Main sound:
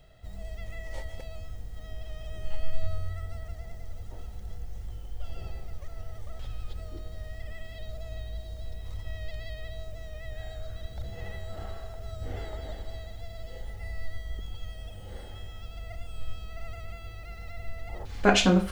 mosquito